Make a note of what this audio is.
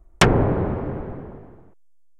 This sound was created using Frequency Modulation techniques in Thor (a synth in the Reason DAW).